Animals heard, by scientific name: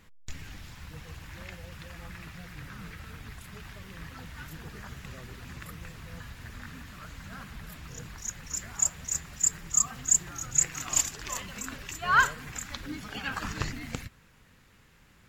Pholidoptera aptera